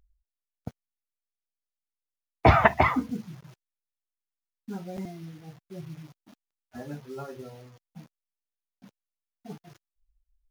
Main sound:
cough